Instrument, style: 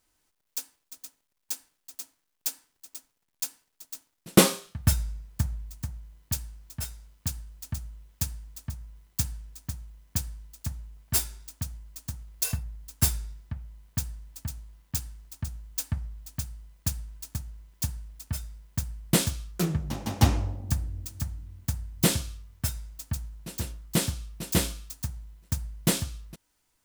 drum kit, jazz